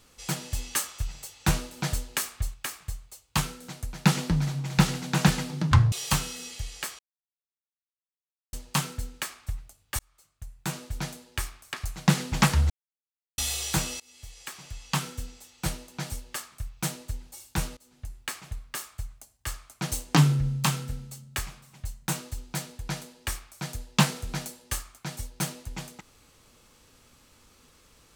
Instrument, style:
drum kit, reggae